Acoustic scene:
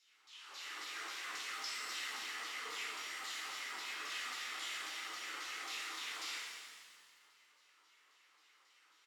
restroom